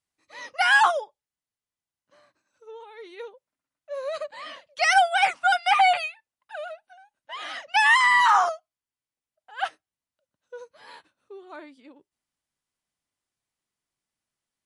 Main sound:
crying